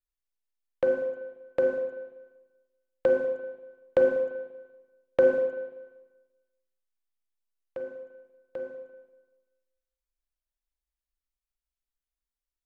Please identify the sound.
Some plucks with old zither instrument recorded at home, retuned in Ableton.